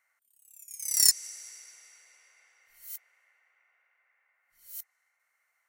Perc Slide Charged
A percussion based slide FX that sweeps through a pitch fall with delay.
[Format: ]
Cowbell, Drum, Drum-FX, Effect, Hit, Percussion, Percussion-Effect, Percussion-FX, Phrase, Phrasing, Pitch-Slide, Slide, Sweep